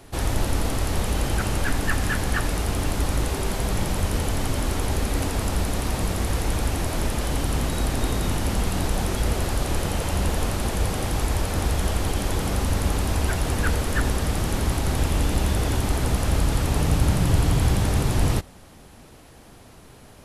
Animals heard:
American Robin